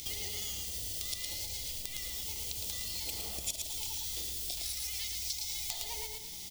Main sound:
mosquito